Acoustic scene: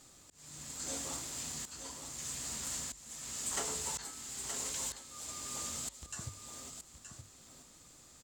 kitchen